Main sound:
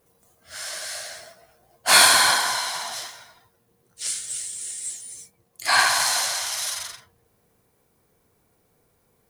sigh